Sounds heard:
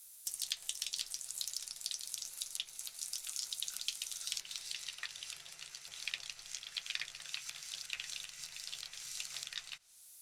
bathtub (filling or washing), domestic sounds and home sounds